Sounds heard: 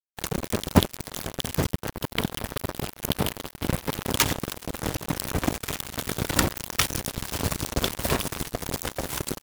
fire